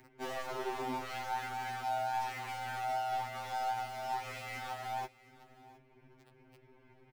Recorded approx 5 seconds of simple tone on 5-ft didgeridoo